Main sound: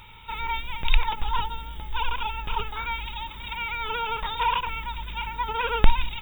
mosquito